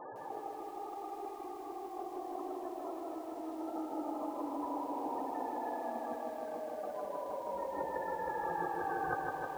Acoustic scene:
subway station